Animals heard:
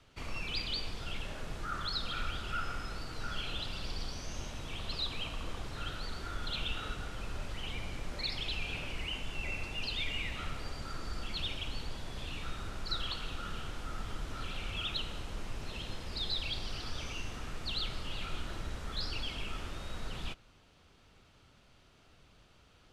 American Crow, Black-throated Blue Warbler, Black-throated Green Warbler, Eastern Wood pewee, Red-eyed Vireo, Rose-breasted Grosbeak, Song Sparrow